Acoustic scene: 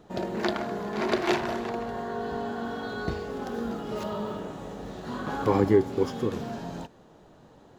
cafe